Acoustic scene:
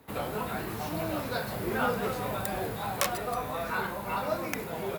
restaurant